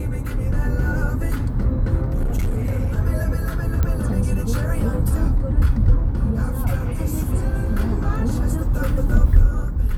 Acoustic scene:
car